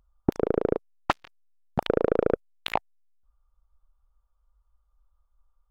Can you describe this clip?
part of pack of 27 (funny) sounds, shorter than 3 seconds.